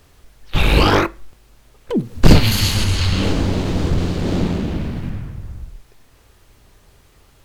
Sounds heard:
explosion